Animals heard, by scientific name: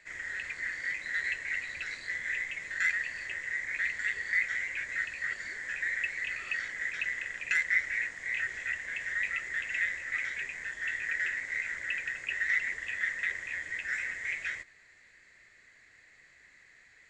Boana bischoffi, Boana leptolineata, Scinax perereca, Sphaenorhynchus surdus